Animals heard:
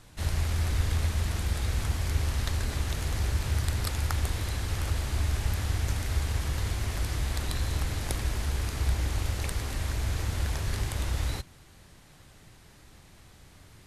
Eastern Wood-Pewee